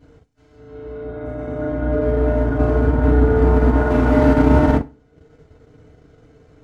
aura metal
I hit my metal space-heater and recorded its resonance, then I reverbed it until it became this weird sound that I don't know how to describe besides it being an aura.